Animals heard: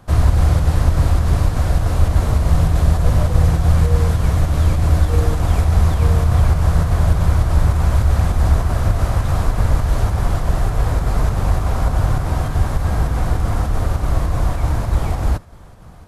Mourning Dove, Northern Cardinal